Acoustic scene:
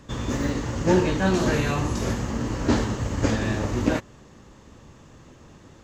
subway station